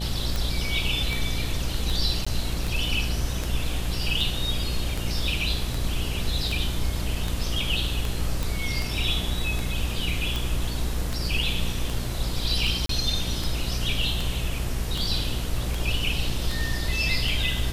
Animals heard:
Black-throated Blue Warbler, Hermit Thrush, Mourning Warbler, Ovenbird, Red-eyed Vireo